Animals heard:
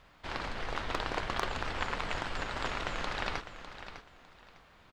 Black-and-white Warbler